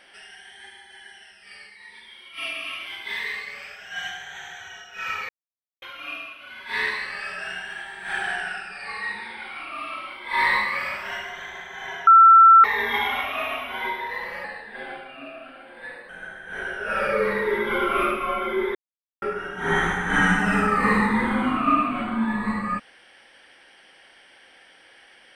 Roars of digital decay
Had some fun with a two water sounds from Korg M1, applied a lot of effects on to it, and this is the result.
digital, halloween, horror, noise, roar, scary, thriller